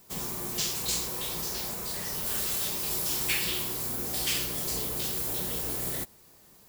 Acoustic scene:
restroom